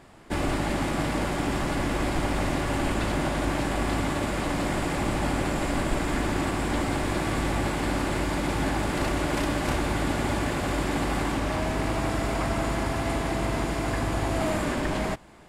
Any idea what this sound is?
Water supply repair construction. Workers done their work and start tidy up. Sound of truck and tractor.
Recorded 03-07-2013.
XY-stereo, Tascam DR-40